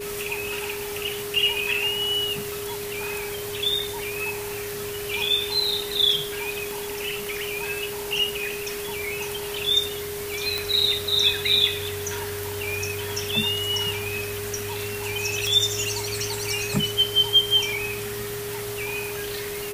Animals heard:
Blue-naped Mousebird, Sulphur-breasted Bushshrike, White-browed Robin-Chat